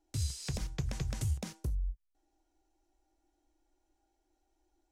Just a normal drumloop made @ 140 BPM made with FL Studio.Enjoy!